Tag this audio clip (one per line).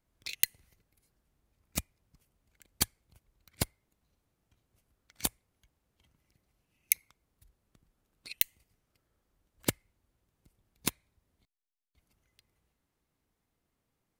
close-up
lighter
mechero
zippo